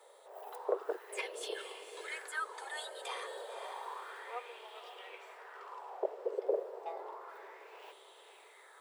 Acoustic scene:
car